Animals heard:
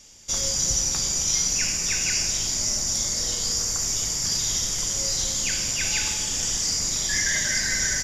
Buff-breasted Wren, Buff-throated Woodcreeper, Ruddy Quail-Dove